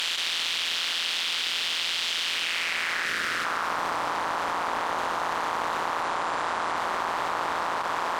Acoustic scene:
residential area